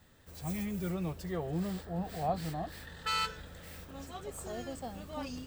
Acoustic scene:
car